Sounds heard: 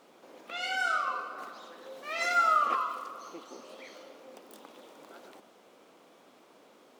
bird, wild animals, animal